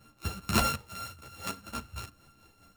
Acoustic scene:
kitchen